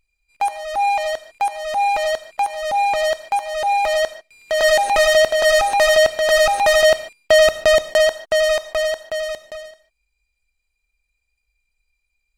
Beacons are kind of navigation and identification signal stations which requires that a spacecraft tells who they are and what is their business and goal. This beacon is heard clearly because it's quite near Earth, only 200 millions kilometers. The signals is like music, but has nothing to do with that.
broadcasting, lighthouses, navigation, radio